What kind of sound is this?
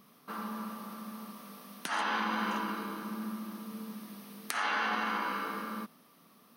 Industrial springs recorded with piezos